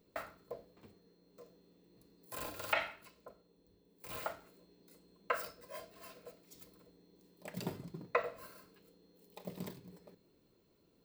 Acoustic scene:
kitchen